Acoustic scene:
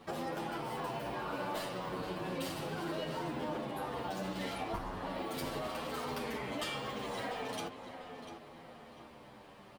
cafe